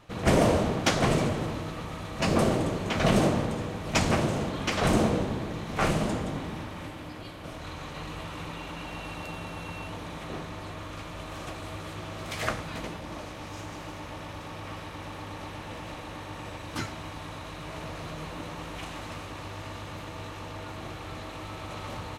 Garbage truck is emptying a mixed waste-container (2)
The noise making by a Garbage Truck (2013, Russia)